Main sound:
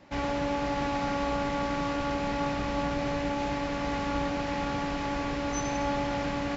fan